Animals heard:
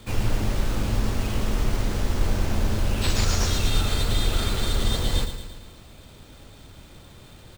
American Crow, American Robin, Black-capped Chickadee, Red-eyed Vireo